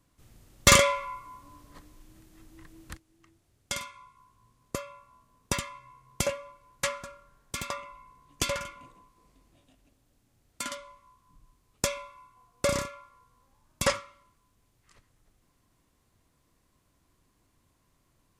raw tincan
Foley cans clanging sound created for a musical tribute to the movie, warriors.
tin, aluminum, can, soda